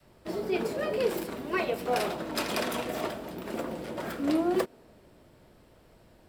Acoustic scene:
residential area